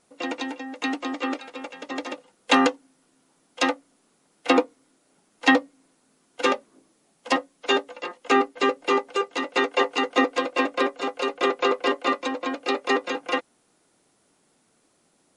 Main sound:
violin